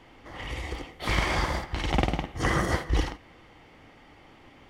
Creature Pant (Fast)
A faster growling pant for when the creature is chasing its terrified prey.
scary, growls, panting, creature, creepy, horror, creatures, beast, growl, pant, monster, beasts